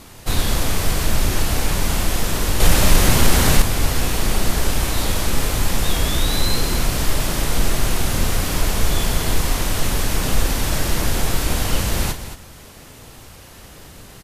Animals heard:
Blue-headed Vireo, Eastern Wood pewee